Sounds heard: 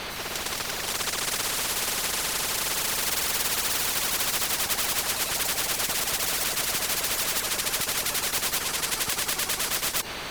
bird vocalization and bird call and bird song, bird, wild animals, animal